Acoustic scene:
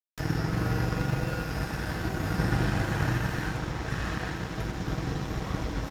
residential area